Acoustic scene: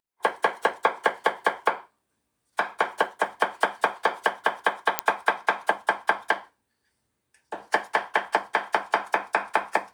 kitchen